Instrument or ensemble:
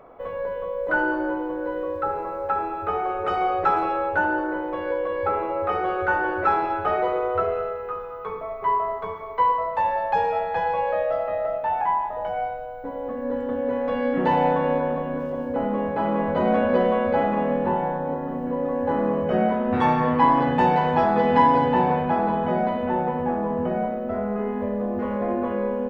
solo piano